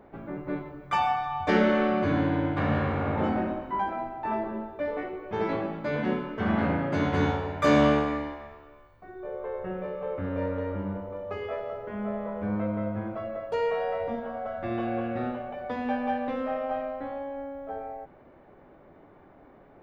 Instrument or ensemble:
solo piano